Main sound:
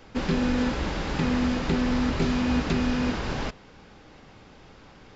slide rail